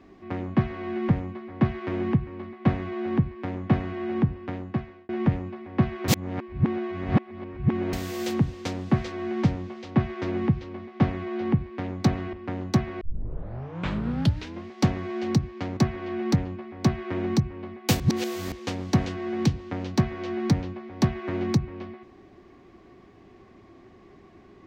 vox and bells . Electronic loop.
Synths:Ableton live,Silenth1,Kontakt,reason.
garbage, rhythmic, cleaner, house, Electronic, quantized, track, bells, music, groovy, original, loop, vox